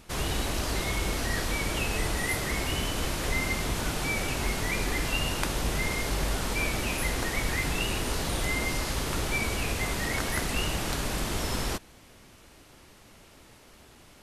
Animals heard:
Yellow-backed Oriole